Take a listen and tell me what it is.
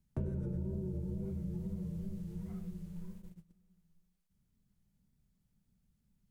efan grill - hit 3
An electric fan as a percussion instrument. Hitting and scraping the metal grills of an electric fan makes nice sounds.
electric-fan, metallic, reverberation, sample